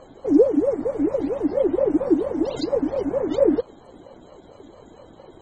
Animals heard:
Hawaii Amakihi